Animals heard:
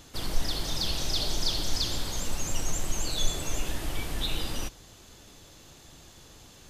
Black-and-white Warbler, Ovenbird, Red-eyed Vireo